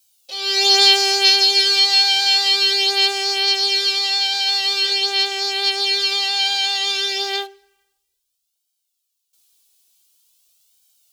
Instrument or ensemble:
violin